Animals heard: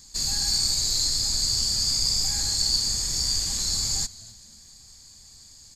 unidentified bird